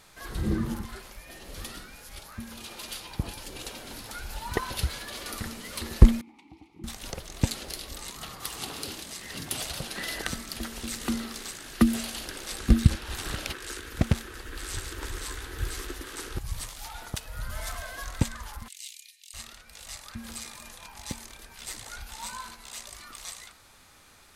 TCR postcard sixtine,maelle
France, Pac, Sonicpostcards